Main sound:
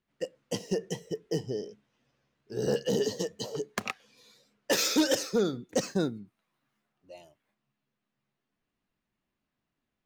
cough